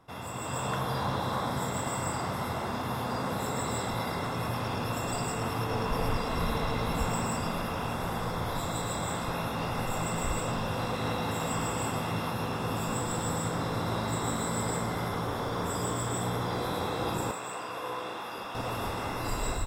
Costa Rica 1 Insects
ambiance, costa-rica, field-recording, insects, summer